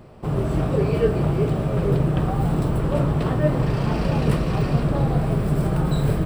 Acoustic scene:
subway